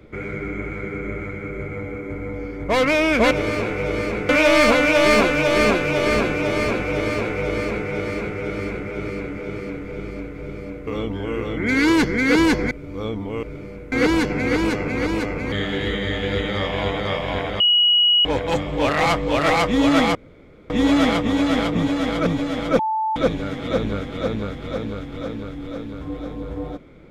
Scandinavian ancestors stole immense number of acres from Lakota tribes, which I did not know. Witkò Sung, kitipazuzu thangtanghang un ska menil.
history, Lakota, sad, tribes